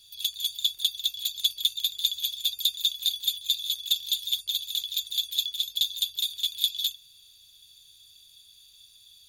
5 bells jingling recorded with H5 Zoom with NTG-3 mic.